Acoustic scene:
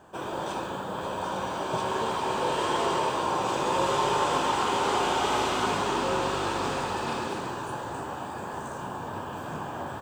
residential area